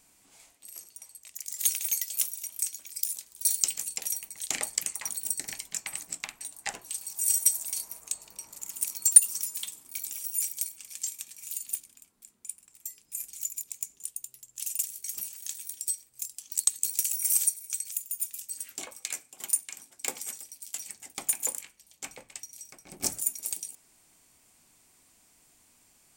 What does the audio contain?
A bunch of key shaking, moving to find the good key, trying to put the key on the lock and finaly, it's work
a, door, key, keys, open, ring, shaking, trying